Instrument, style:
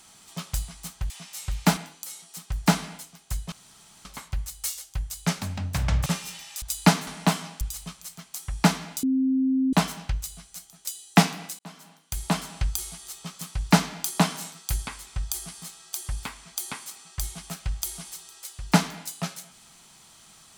drum kit, funk